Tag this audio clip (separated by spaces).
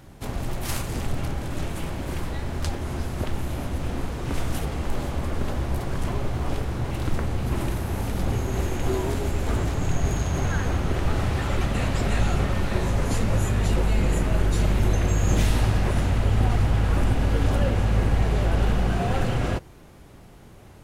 walking multicultural Cars Brooklyn laundromat